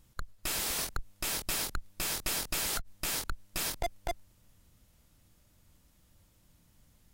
Casio pt-1 "rhumba" drum pattern
80s, casio, drumloop, loop, pt1, retro, rhumba